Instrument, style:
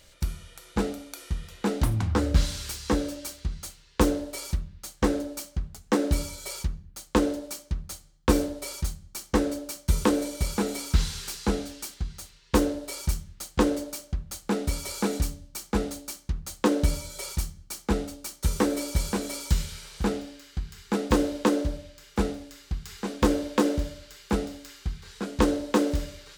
drum kit, rock